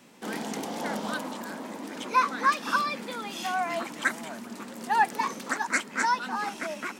Ducks by the Stream Urban 01
I made this sound next to a stream in an old town in the UK
duck, quack